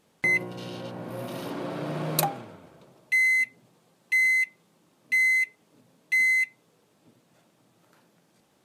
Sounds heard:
microwave oven, domestic sounds and home sounds